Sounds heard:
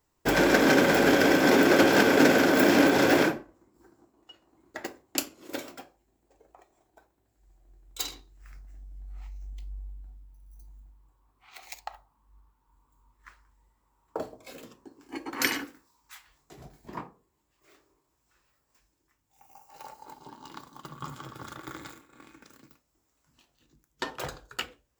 coffee machine, cutlery dishes